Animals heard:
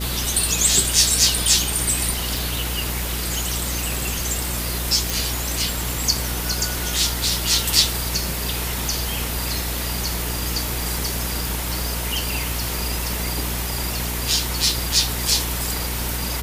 Northern Puffback